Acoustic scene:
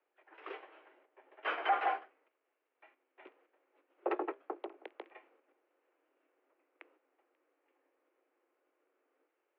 kitchen